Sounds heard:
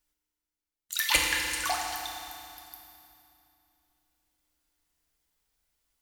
water